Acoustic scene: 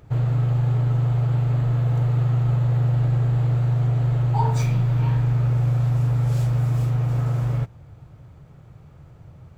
elevator